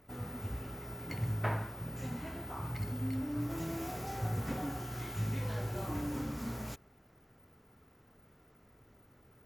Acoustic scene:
cafe